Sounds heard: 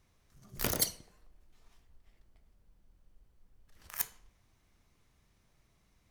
tearing